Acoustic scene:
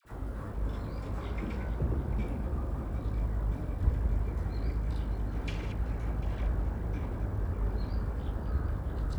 residential area